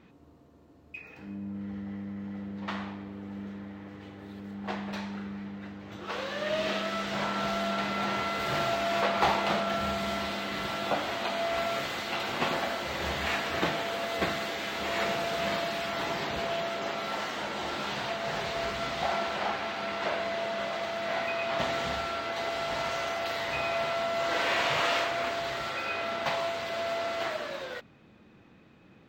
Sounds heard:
microwave, vacuum cleaner